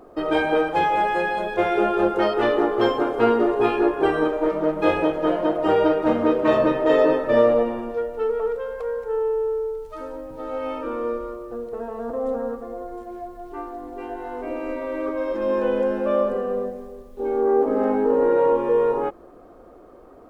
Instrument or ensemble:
wind octet